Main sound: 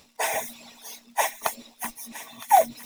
sniff